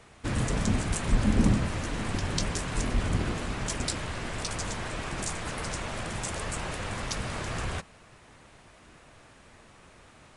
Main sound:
rain